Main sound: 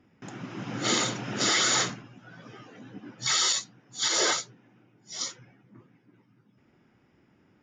sniff